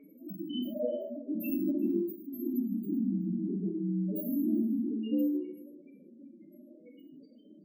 either DVS Digital guitar VSTi paired with a buncha VST's or the SLaYer VSTi.
but, processing, death, shredding, heavy, a, guitar, like, pc, guitars, metal